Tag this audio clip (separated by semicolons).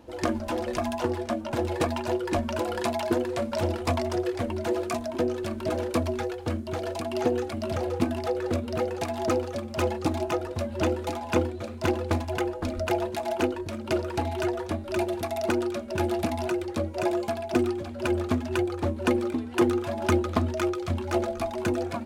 angklung; ciptagelar; field-recording; harvest; jawa-barat; rural; sunda